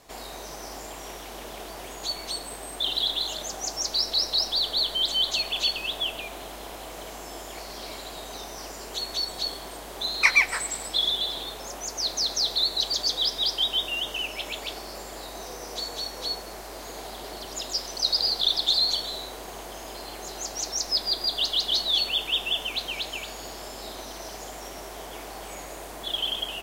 scottish morning 11
This recording was done on the 31st of May 1999 on Drummond Hill, Perthshire, Scotland, starting at 4 am, using the Sennheiser MKE 66 plus a Sony TCD-D7 DAT recorder with the SBM-1 device.
It was a sunny morning.
This is track 11.
If you download all of these tracks in the right order, you are able to burn a very relaxing CD.
birdsong, birds, scotland, dawnchorus, morning, nature, countryside, field-recording